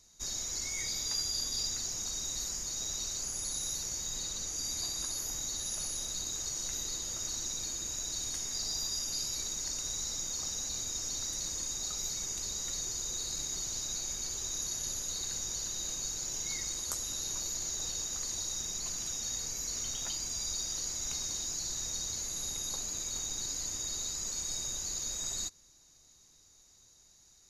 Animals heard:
Spot-winged Antshrike